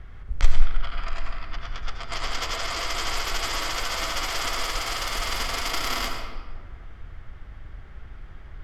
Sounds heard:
coin (dropping), domestic sounds and home sounds